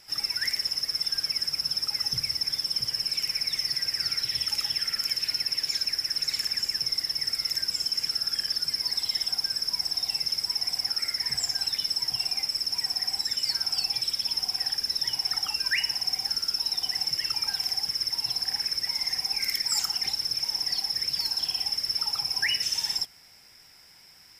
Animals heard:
Ring-necked Dove, Slate-colored Boubou